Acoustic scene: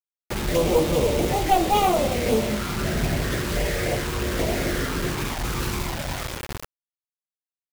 elevator